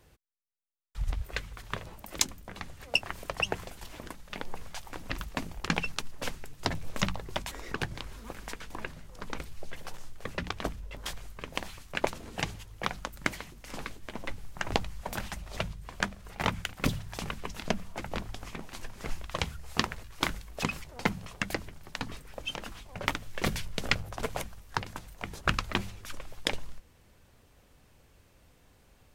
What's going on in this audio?
Pessoas trotando
Boom e Neumann
Gravado para a disciplina de Captação e Edição de Áudio do curso Rádio, TV e Internet, Universidade Anhembi Morumbi. São Paulo-SP. Brasil.
footstep, foot, step